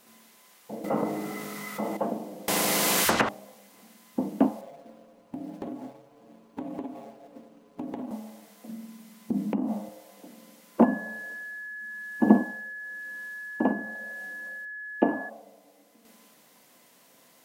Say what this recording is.
By request of M-RED, an alternate Foley recording of someone walking on metal stairs or just any metal surface. It's really a metal meshed crate. It provided some good reverb, but I added just a TINY amount after recording it. Instead of just hitting it, I took a shoe and dropped it lightly on the crate. The samples turned out pretty good. I'm happy with them. It makes me want to do more Foley recordings! They're fun.